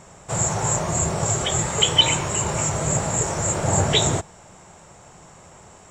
Calm atmosphere small forest Senegal
Calm atmosphere in the small forest of Senegal.
At the edge of the Senegal River just in front of Mauritania calm atmosphere of a small forest with birds, crickets, motorcycles and cars in the distance.
Recorded with on a ZOOM H6 + Mid side mic and a Sennheiser MD21U mic too.
africa, ambience, animals, calm